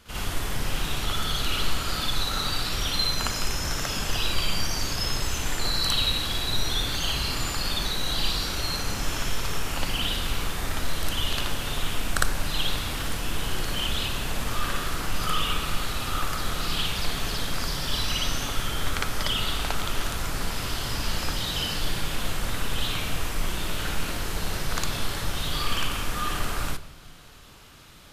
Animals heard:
American Crow, Black-throated Blue Warbler, Ovenbird, Red-eyed Vireo, Winter Wren